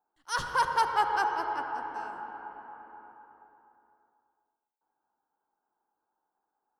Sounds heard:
laughter, human voice